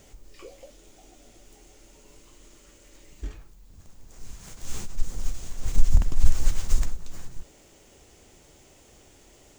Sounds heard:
running water